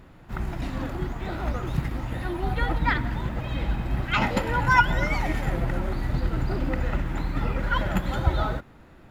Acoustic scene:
park